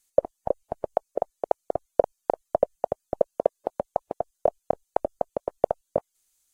stereo beatings 55
Random beats from a filtered noise source. Made in puredata